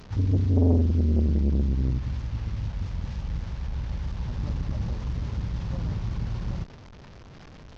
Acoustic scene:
bus